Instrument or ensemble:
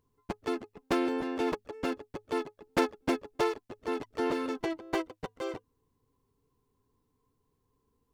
acoustic guitar